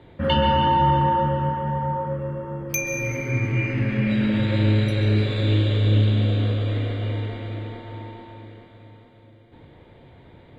Tweaked percussion and cymbal sounds combined with synths and effects.